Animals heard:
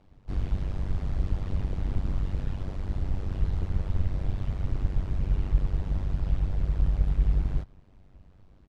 Red-eyed Vireo